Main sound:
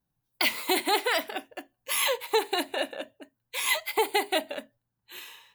laughter